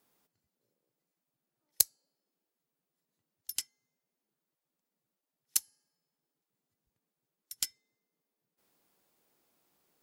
Scissor like metal tool. click. Tascam DR-100.